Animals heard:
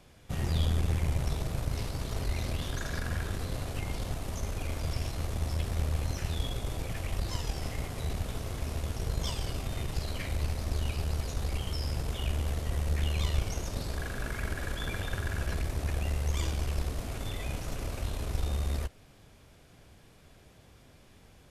Gray Catbird, unidentified bird